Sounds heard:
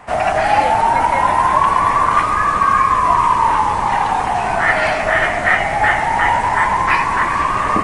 bird, fowl, wild animals, animal, livestock and farm animals and working animals